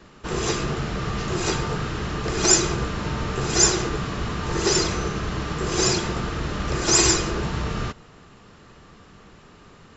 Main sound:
slide rail